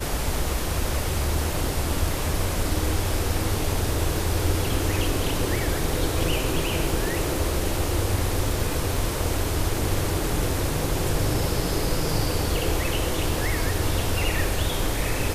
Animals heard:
American Robin, Orange-crowned Warbler